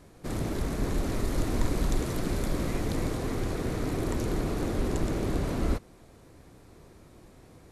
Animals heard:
Canada Goose, Mallard